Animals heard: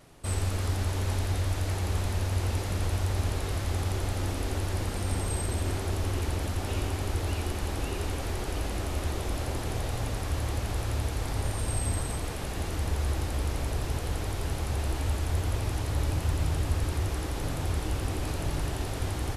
American Robin